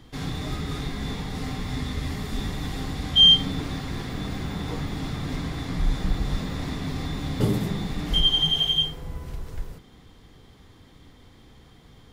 SEC LLAVES PUERTA ASCENSOR LOBBY.L
FIELD, w, Recorded, H1